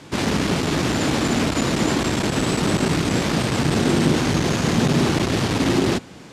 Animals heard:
Golden-crowned Kinglet